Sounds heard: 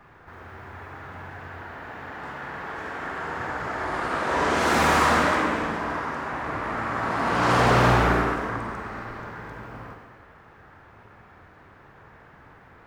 car passing by, car, motor vehicle (road), vehicle